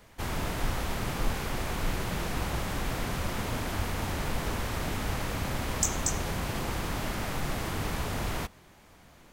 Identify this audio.
D790 Vogels voor de molen loop
I stayed in an old watermill in Brittany this autumn, and recorded the late-afternoon silence and birdsongs. Relaxing! Some soft noises from the house can be heard.